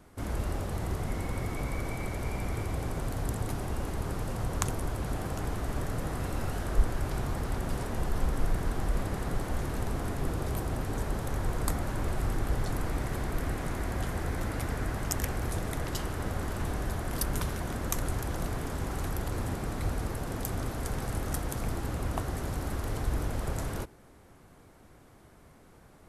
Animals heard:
Pileated Woodpecker